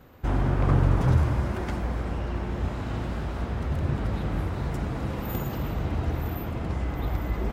Chinatown Sidewalk
people talking in the streets in Chinatown ambience